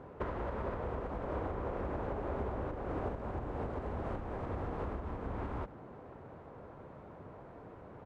windy forest and squeaky gate
Recorded in February 2011 at one of my favourite spots. It was a windy day in this forest and there is this pyramid, to which grounds there is this squeaky gate. Very spooky!
spooky, athmoshere, wind, forest, flickr, squeak, windy-forest